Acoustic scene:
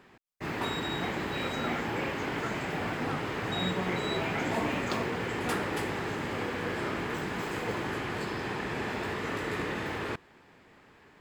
subway station